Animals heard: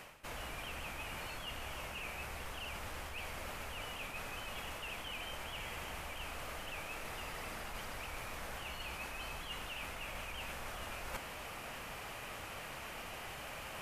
American Robin, Dark-eyed Junco, Townsend's Solitaire